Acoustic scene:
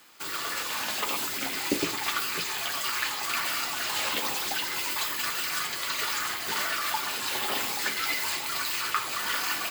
kitchen